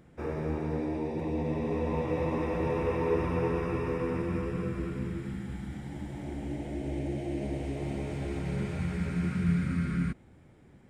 Ghosts from the death spheres coming for a visit. Layered paulstretched voice samples of my voice.
Recorded with Zoom H2. Edited with Audacity.